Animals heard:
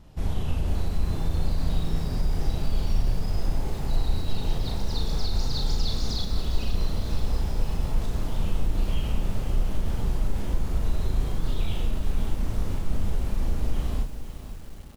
Eastern Wood pewee, Ovenbird, Red-eyed Vireo, Winter Wren